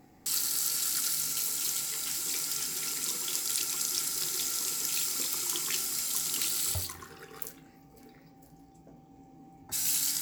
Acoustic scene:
restroom